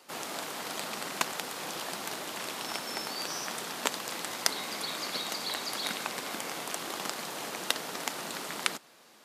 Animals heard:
Black-throated Green Warbler, Ovenbird